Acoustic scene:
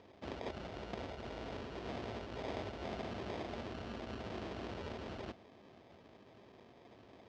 park